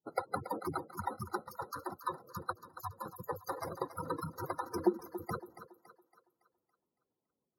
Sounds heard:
keyboard typing